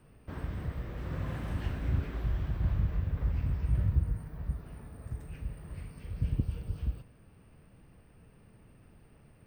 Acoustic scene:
residential area